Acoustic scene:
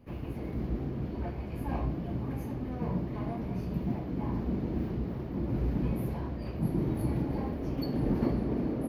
subway